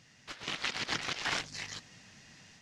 delphis FOLIE 3
Selfmade record sounds @ Home and edit with WaveLab6
crisp, crunch, fx, paper